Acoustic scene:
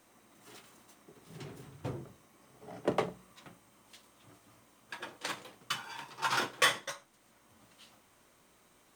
kitchen